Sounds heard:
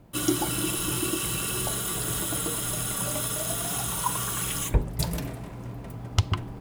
drip, fill (with liquid), trickle and dribble, sink (filling or washing), water tap and faucet, liquid, pour, domestic sounds and home sounds